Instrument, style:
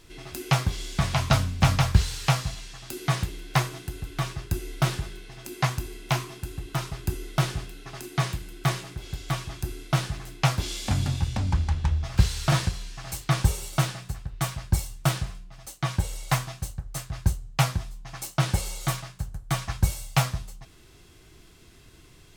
drum kit, afrobeat